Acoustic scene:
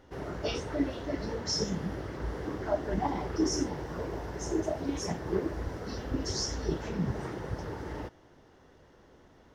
subway